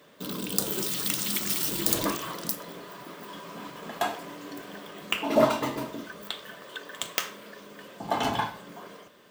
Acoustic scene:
restroom